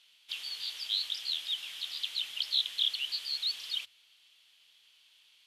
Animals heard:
Eurasian Skylark